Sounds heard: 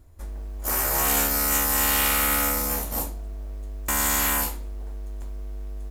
tools